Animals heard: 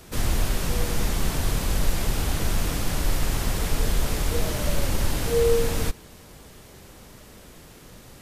Mourning Dove